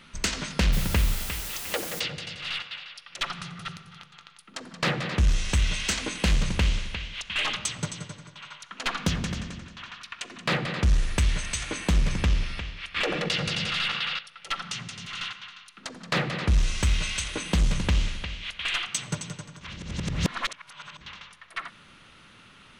Loop without tail so you can loop it and cut as much as you want.